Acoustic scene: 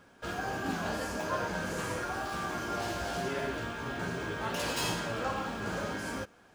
cafe